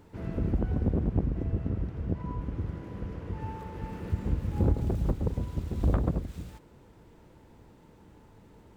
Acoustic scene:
park